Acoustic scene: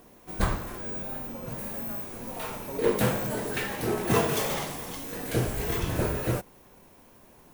cafe